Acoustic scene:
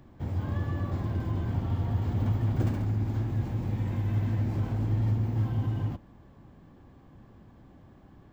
bus